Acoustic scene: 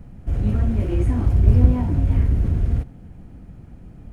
subway